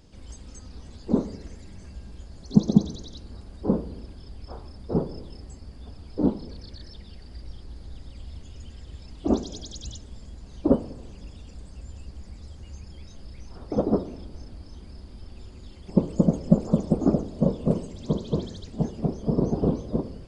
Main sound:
speech